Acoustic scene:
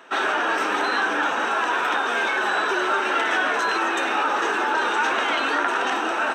subway station